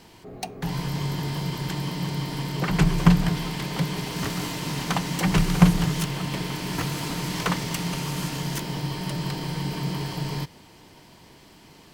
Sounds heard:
printer, mechanisms